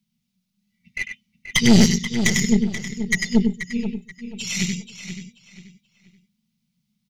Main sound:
cough